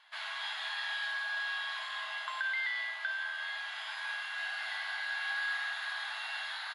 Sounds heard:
phone ringing, vacuum cleaner